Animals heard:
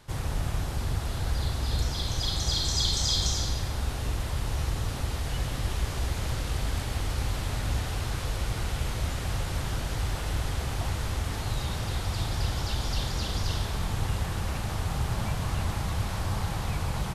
Ovenbird, Red-winged Blackbird